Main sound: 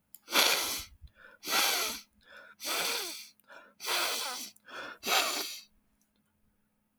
sniff